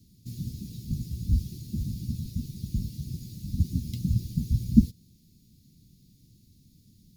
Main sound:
sigh